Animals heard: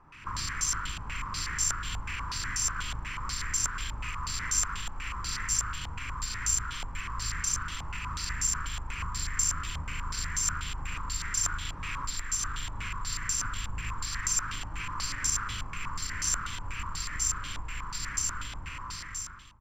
Black-throated Green Warbler, Eastern Wood pewee, Ovenbird